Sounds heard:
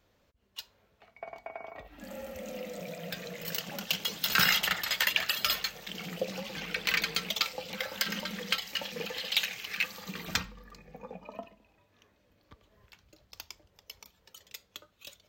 cutlery dishes, running water